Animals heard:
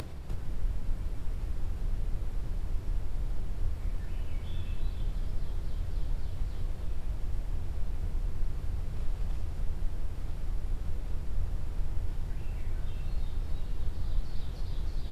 Ovenbird, Swainson's Thrush